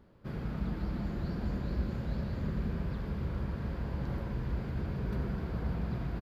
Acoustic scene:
street